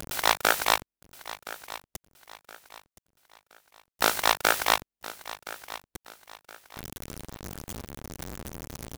A short electronic noise loosely based on a frog croaking in the yard.
toad, electronic, ambience, evening, noise, water, pond, morning, ambient, croak, frogs